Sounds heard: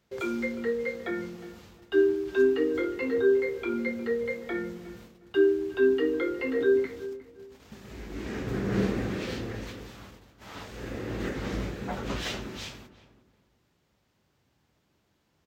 phone ringing